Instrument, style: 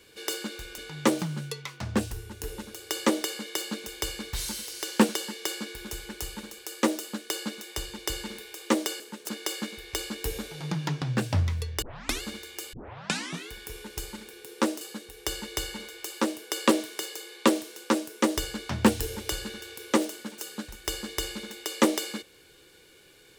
drum kit, afrocuban